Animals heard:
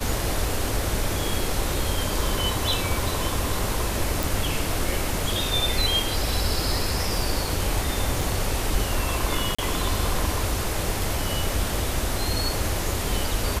Hermit Thrush, Orange-crowned Warbler